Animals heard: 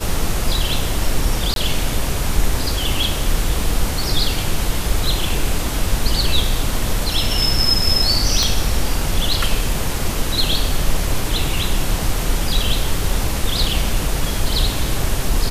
Black-throated Green Warbler, Red-eyed Vireo